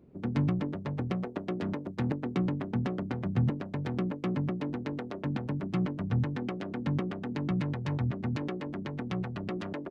Midi sequence playing through a moog voyager with a couple parameter tweaks throughout clip. Might sound good in a full arrangement.